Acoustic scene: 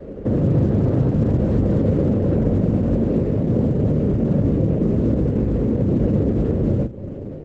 residential area